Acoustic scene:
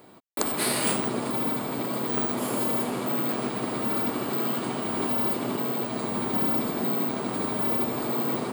bus